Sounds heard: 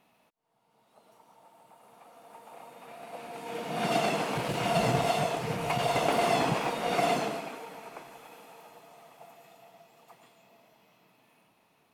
train, rail transport, vehicle